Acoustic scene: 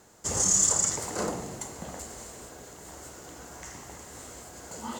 elevator